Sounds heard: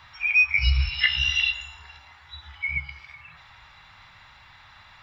chirp and tweet, bird vocalization and bird call and bird song, bird, wild animals, animal